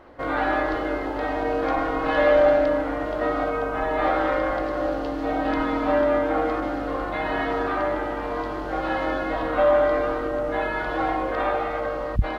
Church bells in a Pamplona side street 1985
A sample of church bells from a Pamplona side street. Recorded in 1985 on a Sony Walkman using the in-built mics. Recorded onto TDK D90 cassette and stored since then in damp cellars, sheds, and long forgotten drawers. Just today transferred to digital using my fathers old Decca Legato tape player which we purchased in the early 70s to enable us to send messages to my uncle who had emigrated to Australia. Dad says the player cost over £30 then which was more than a weeks wages at the time.
I was Inter-railing around Europe at the time but the recording seems to stop in Pamplona. Six weeks later all my money and passport was stolen while in Crete and I made my way home via the British Consulate in Athens.